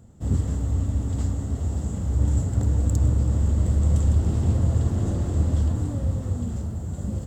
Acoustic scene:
bus